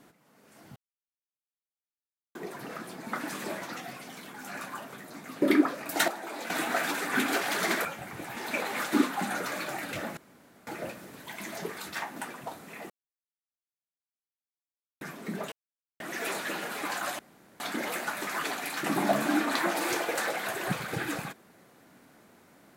Sea waves in a cave
I climbed down a narrow rock cave to record the eerie sounds of waves and water pouring in and out of the cave. It seems like it's never exactly the same sound. Good for setting ambiance in a cave for your treasure hunting pirate movie or audiobook.
ambient, italy, Sardinia, rocks, beach, wave, hollow, sea, field-recording, water, cave, nature, foley, ambiance, Mediterranean